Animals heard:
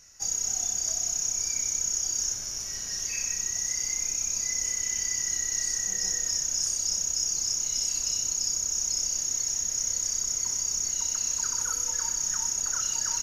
Black-faced Antthrush, Buff-breasted Wren, Cobalt-winged Parakeet, Gray-fronted Dove, Rufous-fronted Antthrush, Spot-winged Antshrike, Thrush-like Wren, unidentified bird